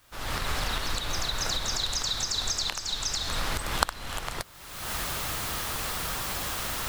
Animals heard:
Ovenbird, Red-eyed Vireo